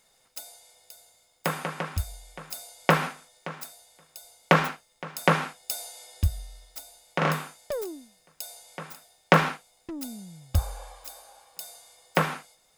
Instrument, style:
drum kit, jazz